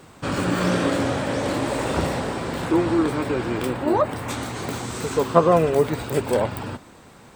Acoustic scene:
residential area